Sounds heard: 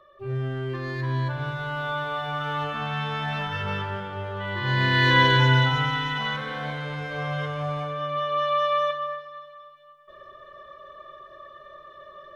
musical instrument, music